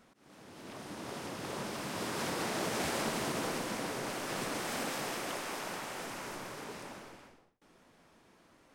Ocean wave hitting the beach.